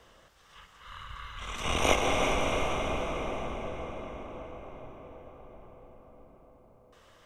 Some monster sound.